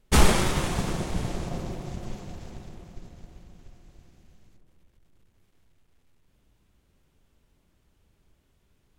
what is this
A totally synthetic explosion sound that could be the firing of a large gun instead of a bomb exploding. Unlike the lower-numbers in this series, this one's over-driven distortion portion is longer, compared to a relatively shorter reverberance. This creates a more greater sense of ripping power during the blast. Nevertheless, it could very well be a shell exploding or being fired (by artillery or a tank, or whatever you want). Like the others in this series, this sound is totally synthetic, created within Cool Edit Pro (the ancestor of modern-day Adobe Audition).
gun, good, bomb, fireball, blast, synthetic